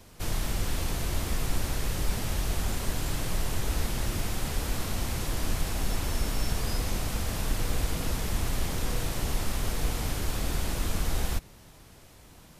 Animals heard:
Black-throated Green Warbler